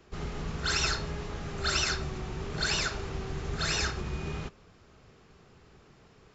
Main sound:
slide rail